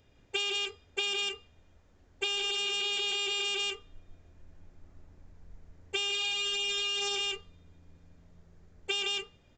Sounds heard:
vehicle horn and car horn and honking, motor vehicle (road), car, vehicle, alarm